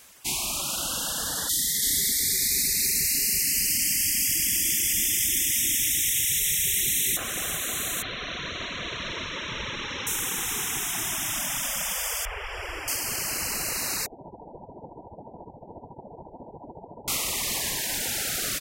I took a random image I made of a triple spiral and ran it through the VirtualANS. This could be used for some crazy ambient sounds in a game.